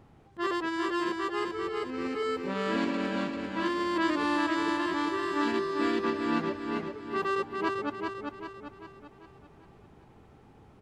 road gypsies accordion
Two gypsies playing their accordions on the street after my request. Recorded with a Tascam HD-P2 and a AKG SE-300B mic (capsule CK91).